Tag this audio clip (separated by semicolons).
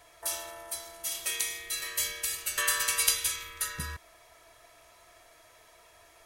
brush; hits; objects; random; scrapes; taps; thumps; variable